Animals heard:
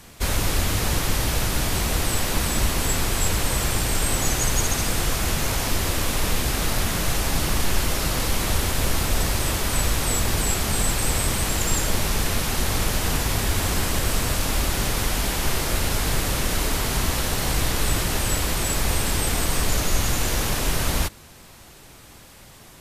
Golden-crowned Kinglet